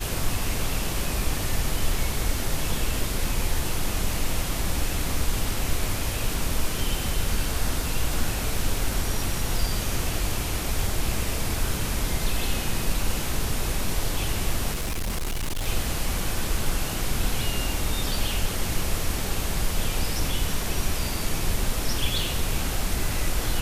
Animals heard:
Black-throated Green Warbler, Hermit Thrush, Red-eyed Vireo